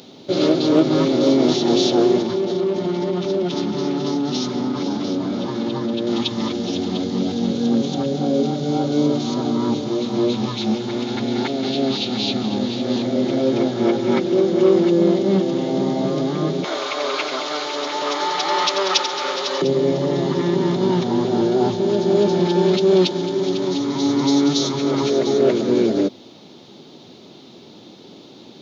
Satan sings a lullaby
hell, RPG, Horror, sound, play, words, back, spooky, satanic, game, wtf, me, voice, creepy, devil